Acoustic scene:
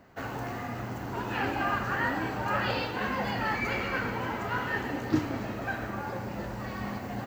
park